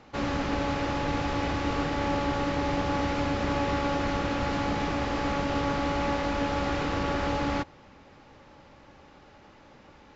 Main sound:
fan